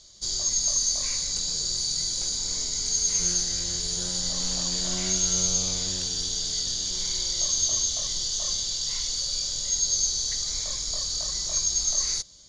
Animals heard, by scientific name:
Boana lundii